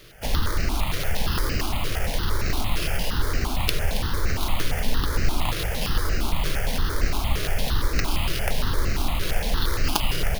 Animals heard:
Scarlet Tanager